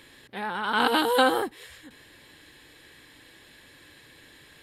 a sound of exasperation
exclamation, exasperated, sigh